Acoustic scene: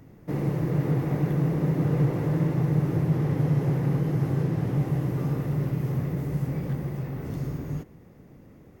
subway